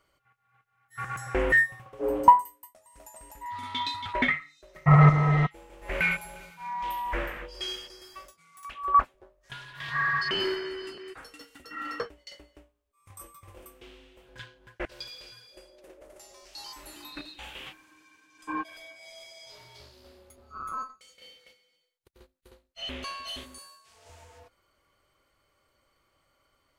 Homage to K. Stockausen. Sequence generated via computer synthesis.